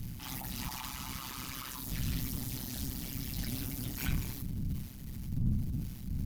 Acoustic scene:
kitchen